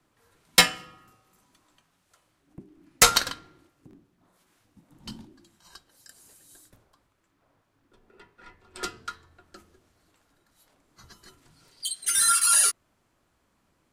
Pretty much what the file name says. Can't remember exactly what made the sound, or what I recorded it with. I think it was the hinge on a metal door.